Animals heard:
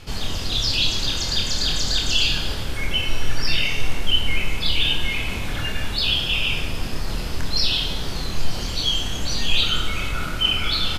American Crow, American Robin, Black-and-white Warbler, Black-throated Blue Warbler, Black-throated Green Warbler, Ovenbird, Pine Warbler, Red-eyed Vireo, Wood Thrush